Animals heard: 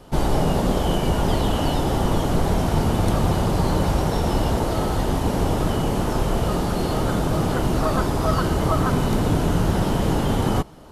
Canada Goose, Red-winged Blackbird